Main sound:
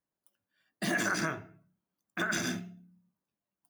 throat clearing